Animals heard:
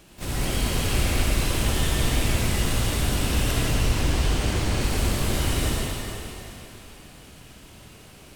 Eastern Wood-Pewee, Scarlet Tanager, Wood Thrush